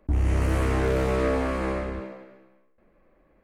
Just a little inception horn sound that I created by as a demo for my friend.
horn, heavy, strong, inception, clear